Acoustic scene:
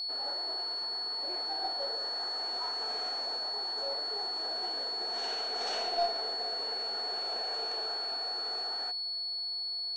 residential area